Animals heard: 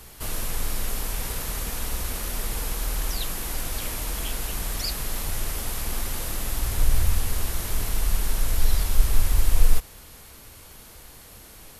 Eurasian Skylark, Hawaii Amakihi